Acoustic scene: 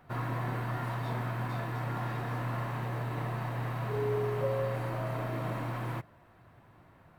elevator